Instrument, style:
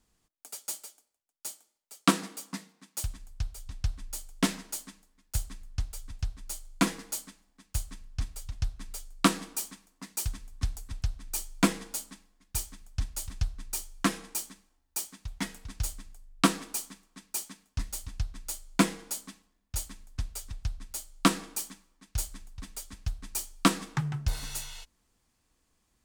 drum kit, hiphop